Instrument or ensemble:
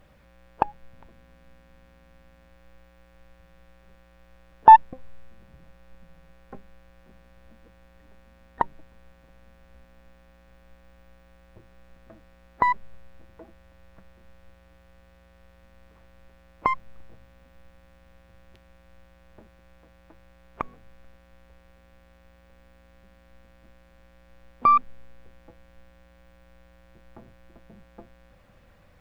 electric guitar